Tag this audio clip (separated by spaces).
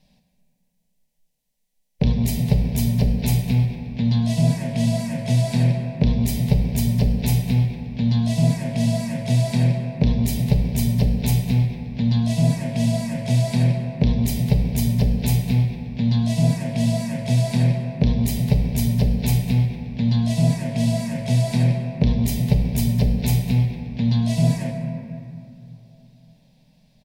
beat bass velocity busy